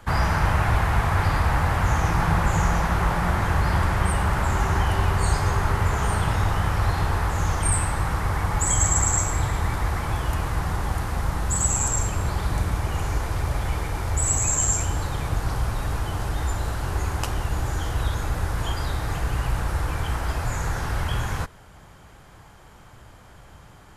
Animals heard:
Black-capped Chickadee, Northern Cardinal, unidentified bird